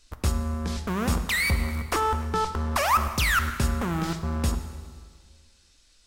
A squeaky drum loop sequenced by two very bad mice.